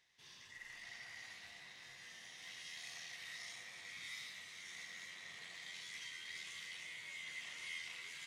Sneaking into the boatyard